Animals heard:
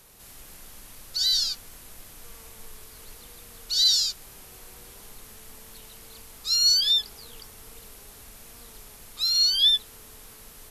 Eurasian Skylark, Hawaii Amakihi